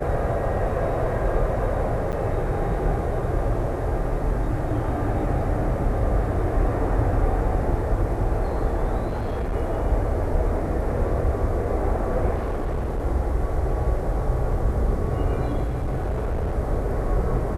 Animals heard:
Wood Thrush